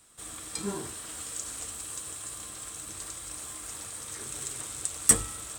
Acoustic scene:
kitchen